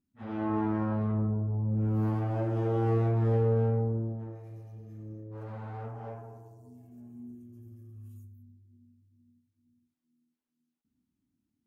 timp superball mallet 2
timpano (kettle drum) played with a superball mallet. starts with a low note, then rises about a semitone, then back down and bends some. sounds sort of like a giant horn in a big hall. (this is an acoustic recording, no effects have been added! the apparent reverb is from the drum itself, not the room)